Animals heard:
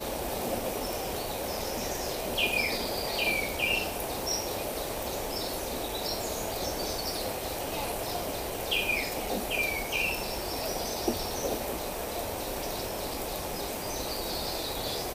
African Emerald Cuckoo